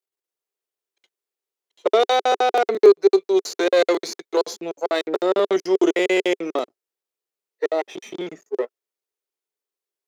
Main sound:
laughter